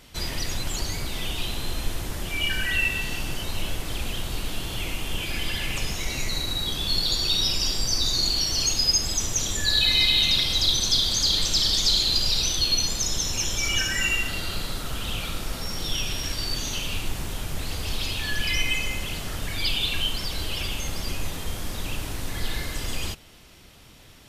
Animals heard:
Black-throated Green Warbler, Eastern Wood pewee, Ovenbird, Red-eyed Vireo, Swainson's Thrush, Winter Wren, Wood Thrush